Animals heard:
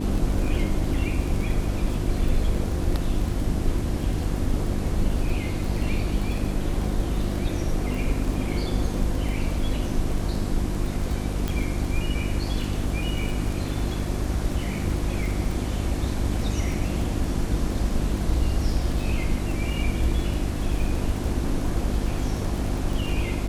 American Robin, Gray Catbird